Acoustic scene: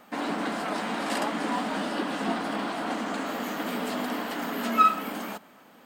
bus